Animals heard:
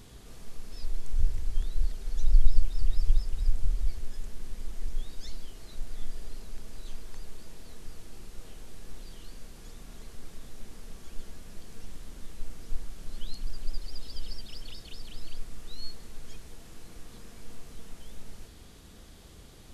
Hawaii Amakihi